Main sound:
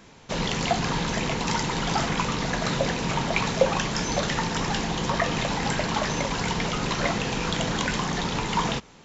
pump